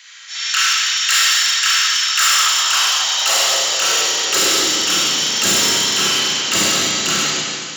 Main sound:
valve